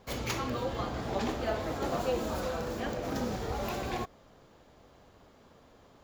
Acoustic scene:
crowded indoor